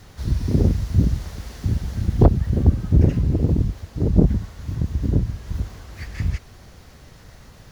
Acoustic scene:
residential area